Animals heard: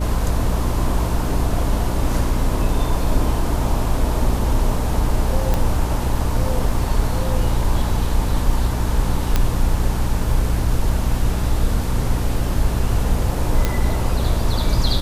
Hermit Thrush, Mourning Dove, Ovenbird